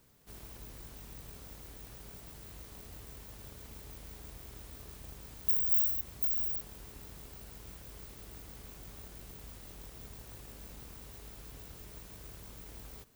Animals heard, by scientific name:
Isophya modestior